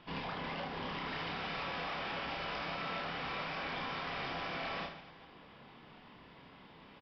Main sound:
pump